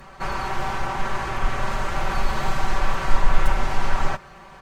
Distant Highway from Train Platform
platform, distant, highway, from